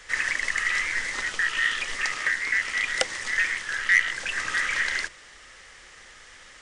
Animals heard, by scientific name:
Boana bischoffi, Scinax perereca, Sphaenorhynchus surdus